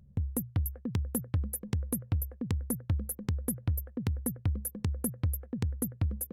TR-606 (Modified) - Series 1 - Beat 04
Beats recorded from my modified Roland TR-606 analog drummachine
Drum, Electronic